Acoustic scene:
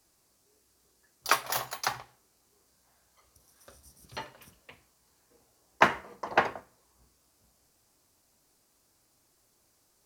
kitchen